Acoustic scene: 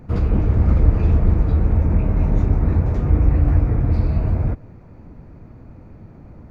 bus